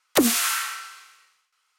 Xtrullor Snare 07 preclap
A free snare I made for free use. Have fun!